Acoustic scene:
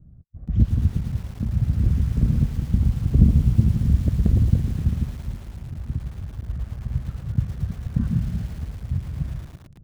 residential area